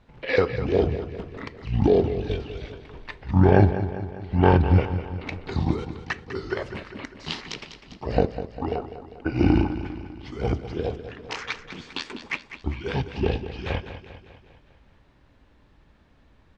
The fat phase of a growing monster.
Recorded using NGT-2 directly by laptop microphone in. Pitch shifted using Audacity.
voice, monster, fx